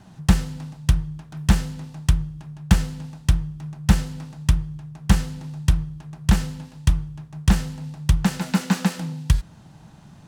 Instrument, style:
drum kit, rock